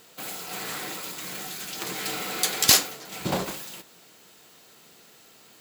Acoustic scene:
kitchen